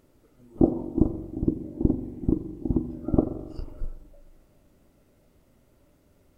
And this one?
Tapping Fingers nervously
This is me tapping my fingers nervously.
fingers, nervous, tapping